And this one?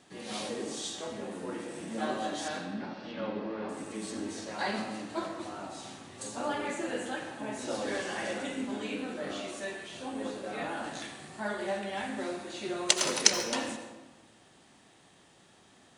barbershop ambiance-2
What it sounds like in your barbershop when there are several customers getting their hair cut. Listen in and hear snippets of their conversations.